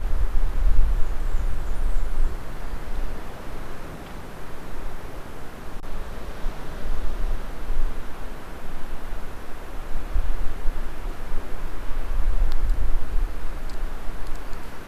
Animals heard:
Blackburnian Warbler